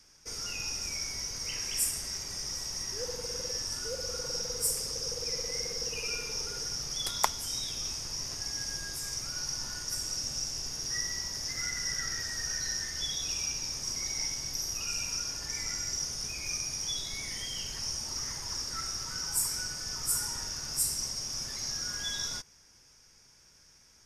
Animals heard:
Amazonian Motmot, Black-faced Antthrush, Hauxwell's Thrush, Thrush-like Wren, White-bellied Tody-Tyrant, White-throated Toucan